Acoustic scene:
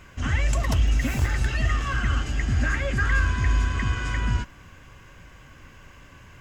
car